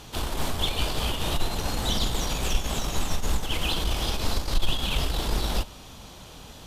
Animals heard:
Black-and-white Warbler, Chestnut-sided Warbler, Eastern Wood pewee, Ovenbird, Red-eyed Vireo